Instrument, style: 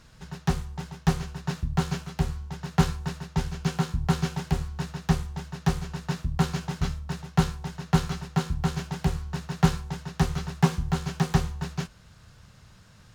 drum kit, rock